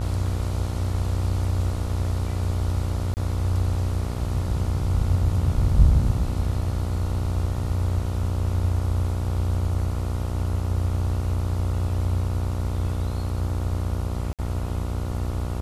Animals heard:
Eastern Wood-Pewee